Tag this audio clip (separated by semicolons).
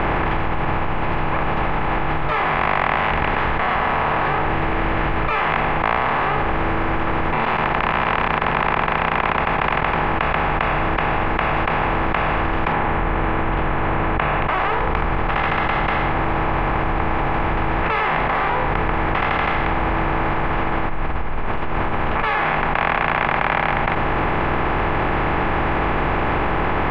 open; squeaky; closed; opening; door; closing; wooden; close; wood